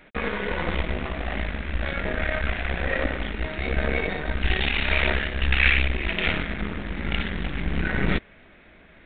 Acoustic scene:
restaurant